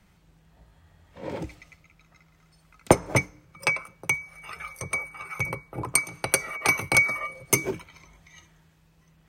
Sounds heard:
cutlery dishes, wardrobe drawer open close